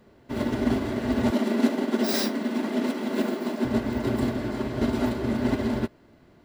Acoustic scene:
kitchen